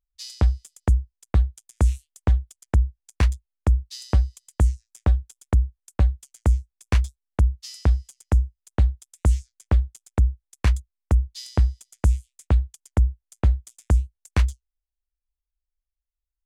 Minimal Techno drum loop extracted from an Ableton project that I chose to discontinue. No fancy effects, just a simple drum pattern with some elements.